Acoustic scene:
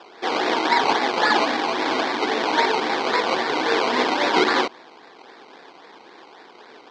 park